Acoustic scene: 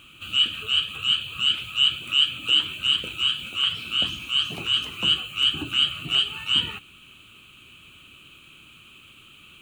park